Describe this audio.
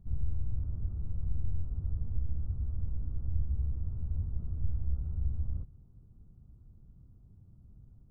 Background spaceship sound created entirely in Adobe Audition